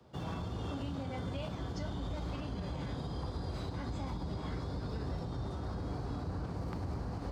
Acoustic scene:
subway